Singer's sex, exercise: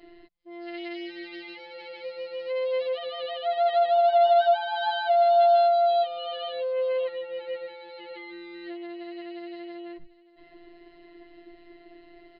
female, scales